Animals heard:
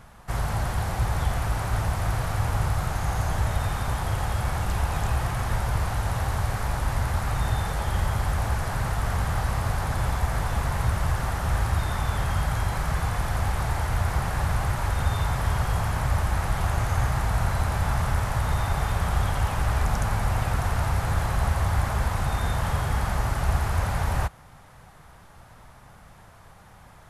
Black-capped Chickadee